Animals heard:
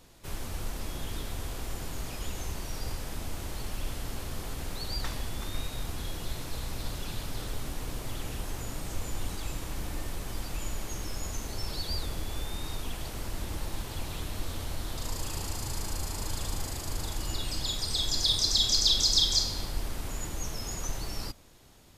Blackburnian Warbler, Brown Creeper, Eastern Wood pewee, Ovenbird, Red Squirrel, Red-eyed Vireo